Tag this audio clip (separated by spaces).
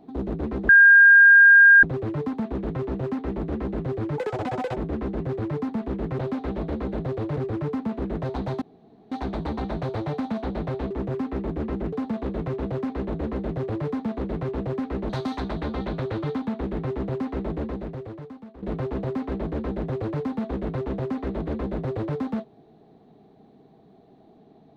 125 ableton ableton-live acid BPM dance loop software-synthesizer soup synth synthesizer synthetic techno